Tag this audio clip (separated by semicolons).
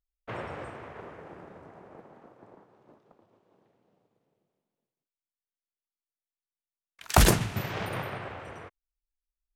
shot; shooting; warfare; war; soldier; army; big; gun; rifle; projectile; shoot; heavy; weapon; firing; military; attack; fire